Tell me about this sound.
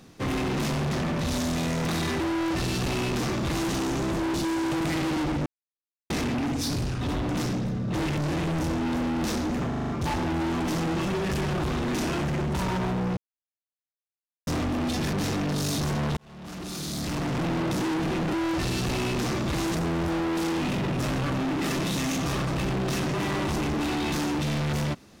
BGrebenshikov concert2
Boris Grebenshikov concert a bit record. Strong distortions on loud sounds.
Recorded with Galaxy Nexus by my friend Denis Nelubin.
Recorded: 23-03-2014, Omsk.
Galaxy-Nexus, Grebenshikov